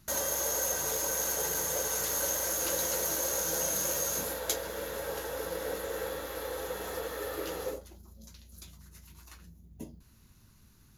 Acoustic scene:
restroom